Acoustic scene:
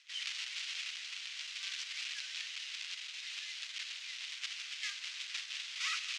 park